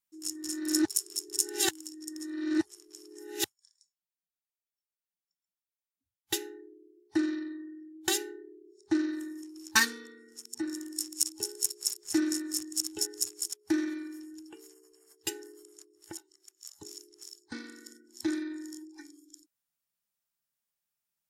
Back and Forth (Plunking and Shaker)
A short mix of forward and reversed plunking on a percussion instrument made of a coconut and steel tabs from Jamaica and some shaker egg behind.